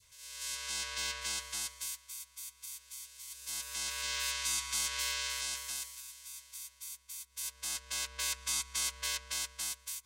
spacial communication sound with heavy lfo